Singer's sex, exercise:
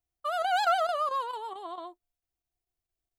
female, scales